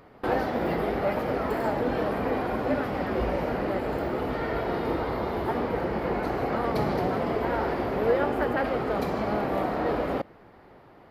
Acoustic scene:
crowded indoor